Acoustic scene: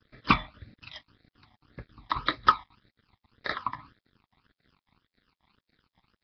kitchen